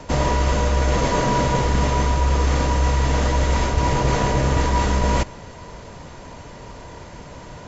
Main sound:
fan